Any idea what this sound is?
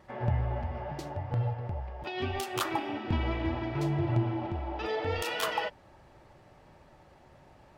Experimental Guitar and drum machine
this song is easy guitar composition in Bm tonality, where I first experimenting with drum-machine.
echo, drums, lo-fi, atmospheric, reverberation, experimental, distortion, song, music, rock, guitar, ambient, drum-machine, elecric-guitar, electronic, solo, psychedelic, noise, delay, Bm-chord